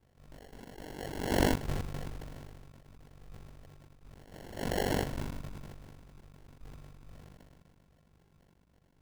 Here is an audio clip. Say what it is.
running a coin up and down on a bass guitar string at a high speed
MTC500-M002-s14, bass, guitar